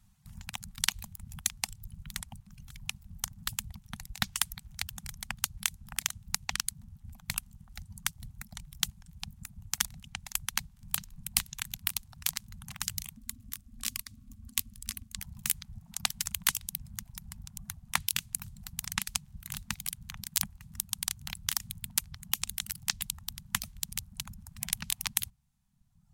campfire medium slight forest slap echo
medium, forest